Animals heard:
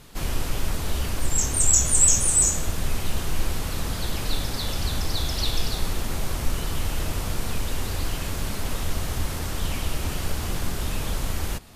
Blackburnian Warbler, Ovenbird, Red-eyed Vireo